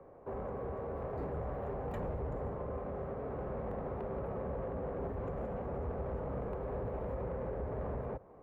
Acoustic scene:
bus